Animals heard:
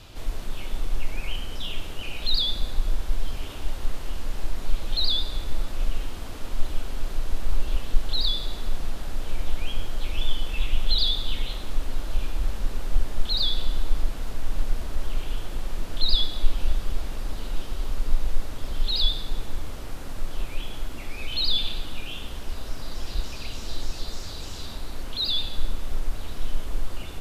Blue-headed Vireo, Ovenbird, Scarlet Tanager